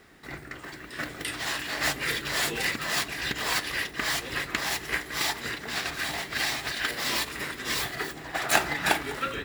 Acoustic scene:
kitchen